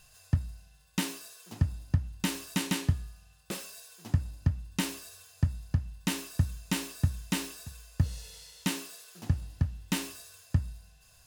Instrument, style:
drum kit, rock